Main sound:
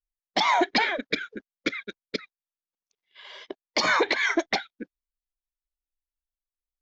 cough